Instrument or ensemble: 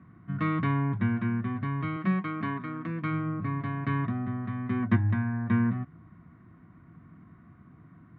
acoustic guitar